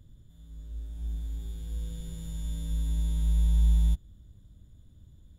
Pad sound, low pitched hum/buzz, almost like a ground loop.
ambient, dark, dirge, edison, fl, flstudio, pad, soundscape